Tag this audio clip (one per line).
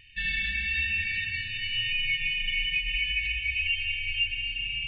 horse
Dog
electric
pizza
EL
sound
King